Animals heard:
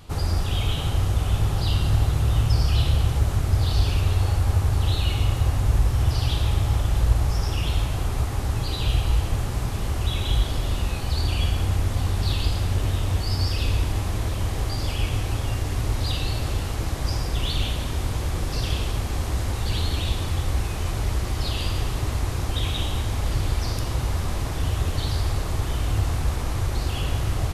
Red-eyed Vireo